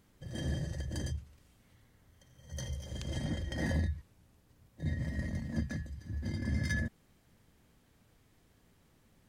concrete blocks moving1
Concrete blocks moved on top of one another. Sounds like a stone door moved. Use this sound to enter the secret chamber of your pyramid.
Recorded with AKG condenser microphone to M-Audio Delta AP soundcard
effect, stone, concrete-block, grinding